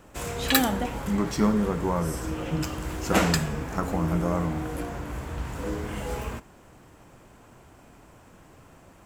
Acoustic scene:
restaurant